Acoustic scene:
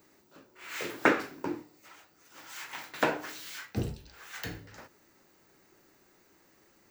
restroom